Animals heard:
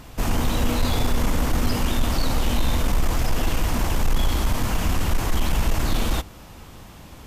Blue-headed Vireo, Red-eyed Vireo